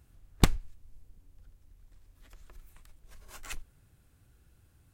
1 (8) closing the laptop
closing the laptop
closing, computer, laptop